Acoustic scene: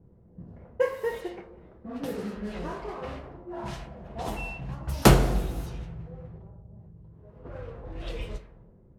elevator